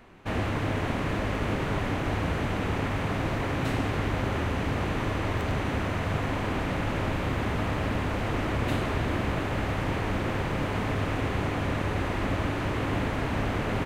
lift relais
I am standing between two motors for two lifts of a medical center. near the relais that control the motors.
Generator, POWER, Operation, MOTOR, COMPRESSOR, machinery, mechanical, machine